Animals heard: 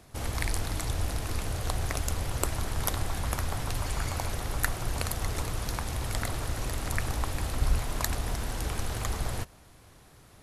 unidentified bird